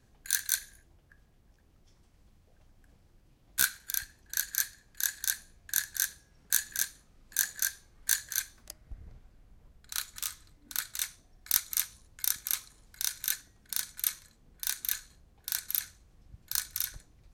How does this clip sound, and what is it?
Cricket sound made with a bike ring.